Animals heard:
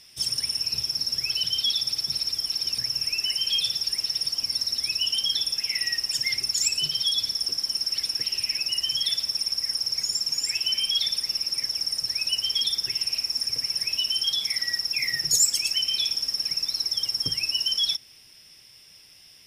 African Bare-eyed Thrush, Red-backed Scrub-Robin, Red-cheeked Cordonbleu